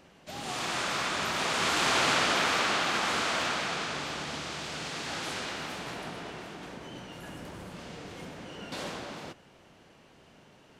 Unprocessed stereo recording in a steel factory.